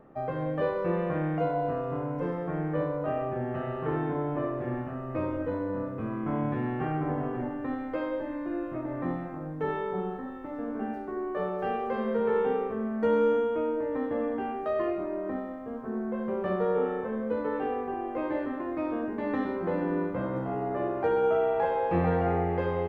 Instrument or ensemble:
solo piano